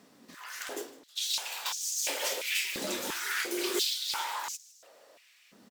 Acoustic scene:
restroom